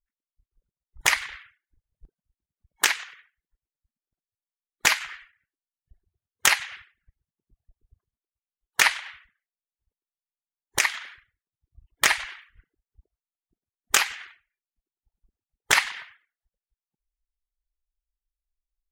Whip Cracks Sound Pack
More whip cracks for you Western fanatics. Hope you like them, they do seem to sound pretty good in my opinion.
western, pop, snap